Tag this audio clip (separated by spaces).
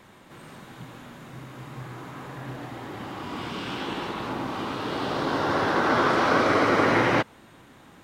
field-recording car transport